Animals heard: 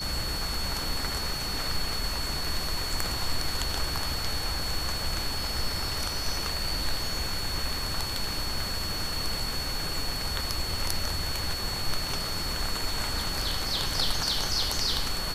Black-throated Green Warbler, Ovenbird